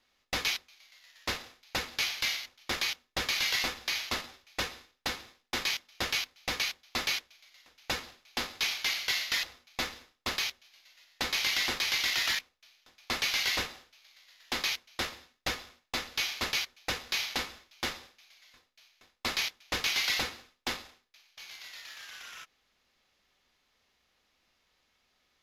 While fooling around with the Beat Repeat plugin in Ableton one day, I noticed it would do this cool rhythmic decrescendo whenever I would hit "Repeat".
But not when I would export! So I just kept messing around with a simple hi-hat loop with Audacity running in the background.
I've cut down and sampled this recording many times, think it's time I let it go to see what the Internet can do with it ;)